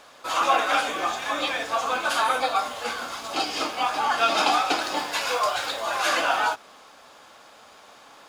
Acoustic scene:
restaurant